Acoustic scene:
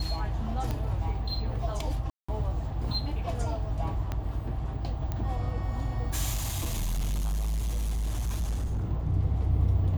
bus